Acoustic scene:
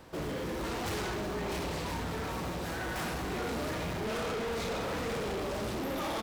cafe